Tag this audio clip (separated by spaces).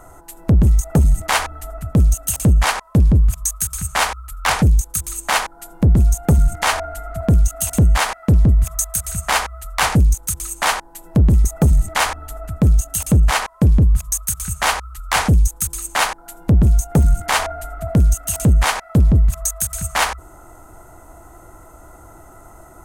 130-bpm beats drum-loop drums percussion-loop